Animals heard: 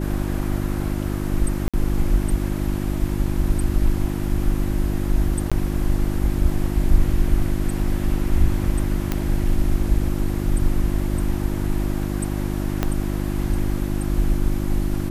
White-crowned Sparrow